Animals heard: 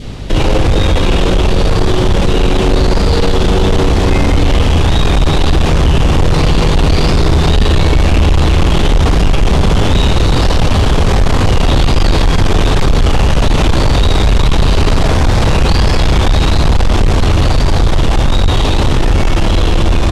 American Robin, Eastern Wood-Pewee, Red-eyed Vireo